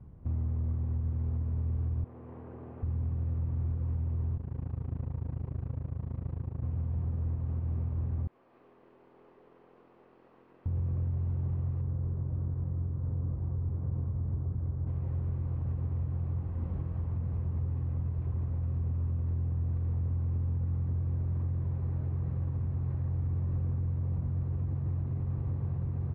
Car start and drive interior vintage MG convertable
Vintage 1970's MG convertible